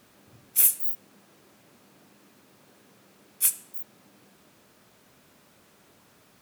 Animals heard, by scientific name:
Isophya modestior